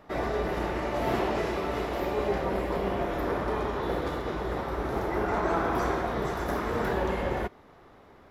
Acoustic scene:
subway station